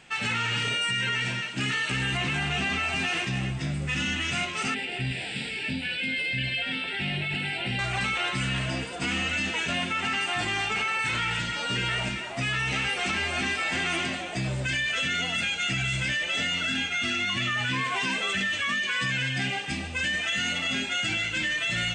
Saxophone plays at a Romanian spring festival
Recorded at a Romanian Spring Festival in Lilburn, Georgia.